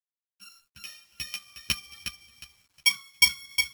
Some spooky sound effects created by using my guitar and a vintage analog delay unit. Medium delay.